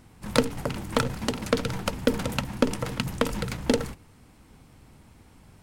Kalgoorlie Rain for Coral
The rhythm of rain recorded on the back porch of my sisters house in Kalgoorlie. Why? Because she liked it.
Recorded with the Zoom H4. I tried several different mic positions to capture different sound textures and rhythms.
drops, rain